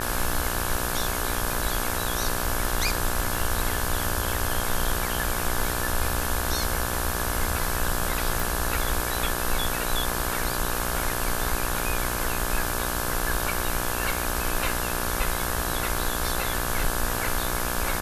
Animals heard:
Erckel's Francolin, Hawaii Amakihi